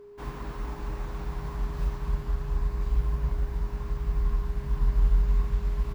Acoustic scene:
elevator